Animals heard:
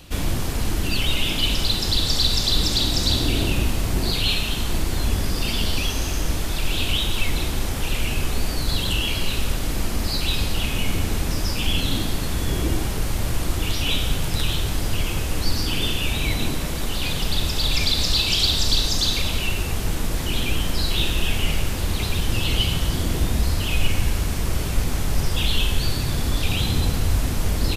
Black-throated Blue Warbler, Eastern Wood pewee, Ovenbird, Red-eyed Vireo